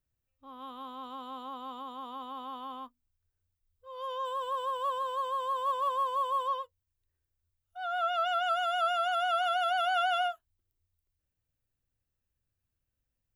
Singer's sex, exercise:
female, long tones